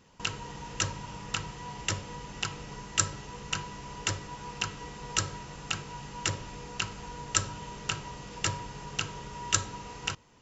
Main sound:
valve